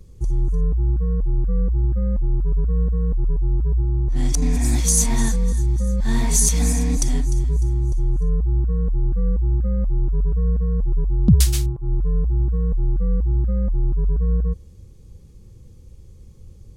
CHUCKING IT DOWN
This is part of the Electro Experimental. Peace and tranquillity with a lovely vocal (mild or Chilled TECHNO-HOUSE;).
and PSYCLE - recorded and developed October 2016. I hope you enjoy.